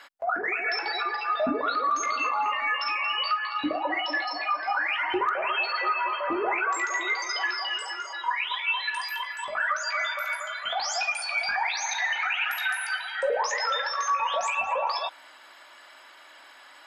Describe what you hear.
Spacial Sci-Fi effects with stereo reverb. Advanced computer controls trough the space.